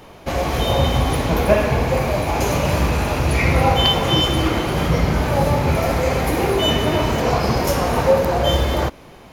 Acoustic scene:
subway station